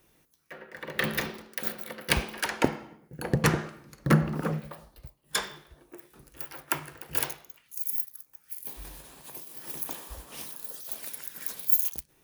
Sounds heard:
door open close, keychain